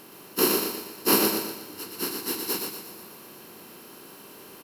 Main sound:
sniff